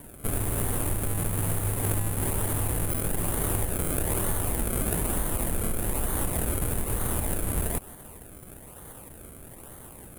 This is a recording of a strong wind from my backyard in Long Island. I used a dead cat wind shield which did the trick for most of it, and an Edirol R-09HR. I normalized it, removed my start/stop movements, then looped it seamlessly.